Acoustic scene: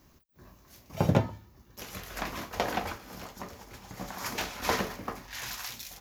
kitchen